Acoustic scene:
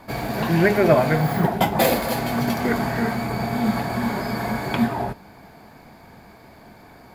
cafe